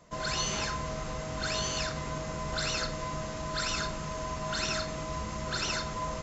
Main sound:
slide rail